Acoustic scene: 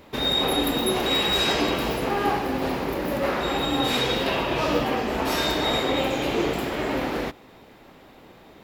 subway station